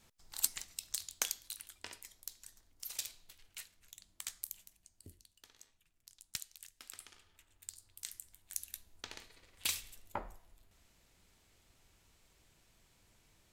Taking the pills out of the sachet and dropping them on a wooden table. Recorded with Zoom's H6 stereo mics in a kitchen. I only amplified the sound.